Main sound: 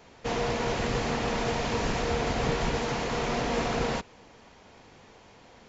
fan